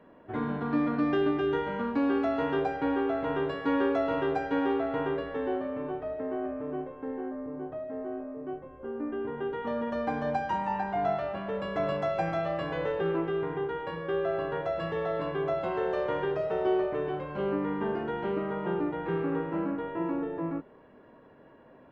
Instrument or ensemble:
solo piano